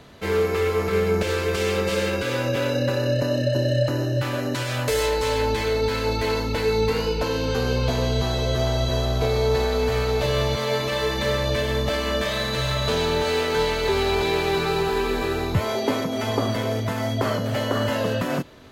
Drum and Bass Music
Short drum and bass track
synth, bass, drums, paced, fast, music, reverb, dnb